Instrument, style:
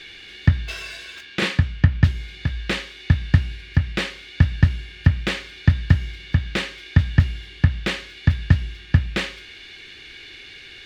drum kit, rock